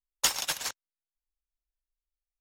Selfmade record sounds @ Home and edit with WaveLab6